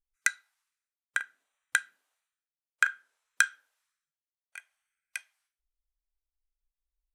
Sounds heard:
tap